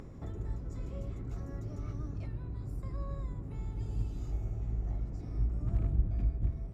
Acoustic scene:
car